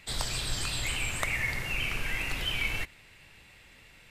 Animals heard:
Black-and-white Warbler, Ovenbird, Red-breasted Nuthatch, Rose-breasted Grosbeak